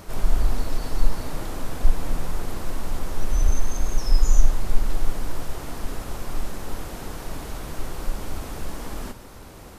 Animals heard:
Black-throated Green Warbler, Yellow-rumped Warbler